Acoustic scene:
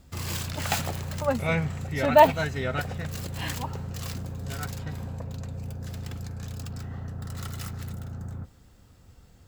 car